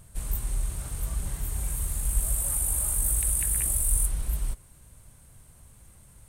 nature day sound 19.08.2018 17.27
I don't remember exactly where it was recorded, I think that somewhere in the country
ambiance, summer, nature, field-recording